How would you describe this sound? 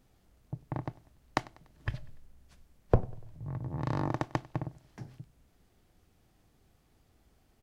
the sound of squeaky floorboards in a house in london
house, squeaky, floorboards, squeaking, walking, squeak, creaky, london, floor